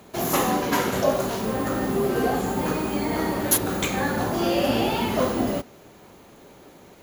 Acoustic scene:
cafe